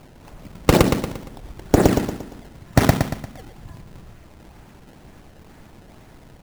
carpet-beating
To beat dust out of a carpet.
beat, beater, carpets